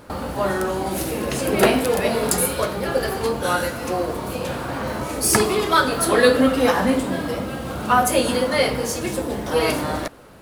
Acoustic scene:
cafe